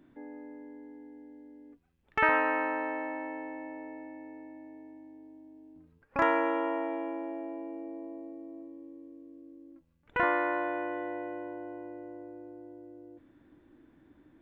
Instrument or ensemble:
electric guitar